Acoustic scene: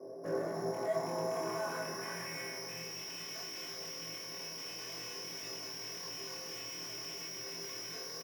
subway